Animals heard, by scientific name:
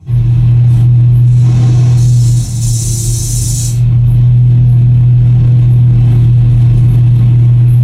Chorthippus biguttulus